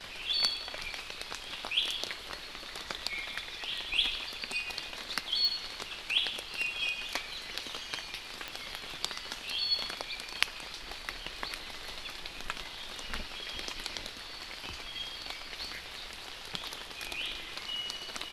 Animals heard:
Iiwi